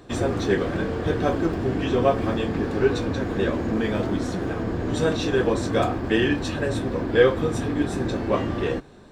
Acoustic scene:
bus